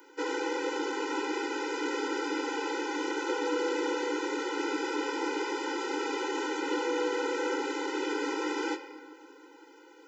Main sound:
slide rail